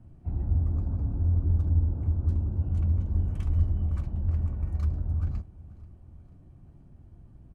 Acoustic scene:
car